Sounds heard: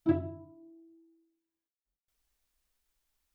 bowed string instrument, musical instrument, music